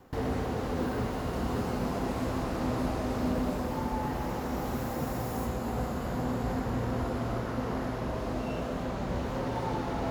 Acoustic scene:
subway station